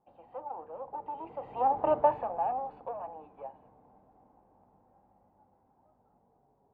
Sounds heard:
subway and metro and underground, rail transport, vehicle